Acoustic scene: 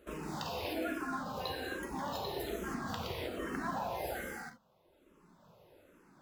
crowded indoor